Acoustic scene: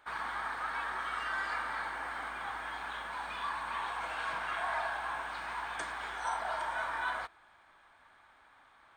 residential area